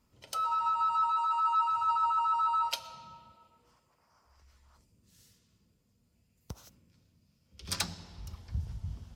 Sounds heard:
bell ringing, door open close